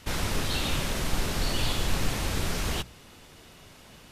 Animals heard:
Red-eyed Vireo